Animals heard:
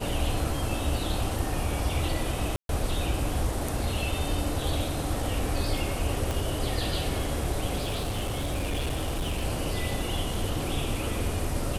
Red-eyed Vireo, Wood Thrush